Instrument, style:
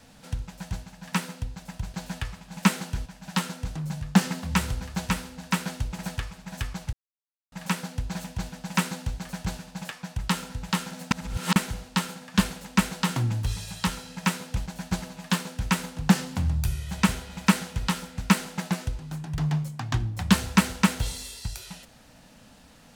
drum kit, latin